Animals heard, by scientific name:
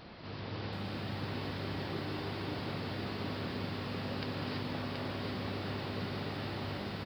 Poecilimon affinis